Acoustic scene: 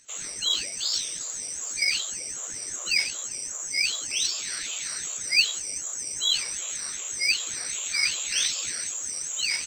park